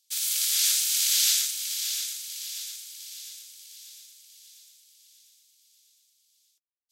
Noisy "tsch" sound run through delay.